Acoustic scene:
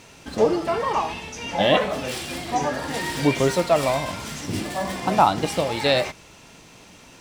restaurant